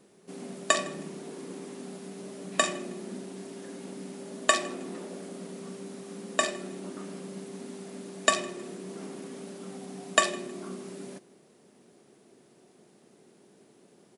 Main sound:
drip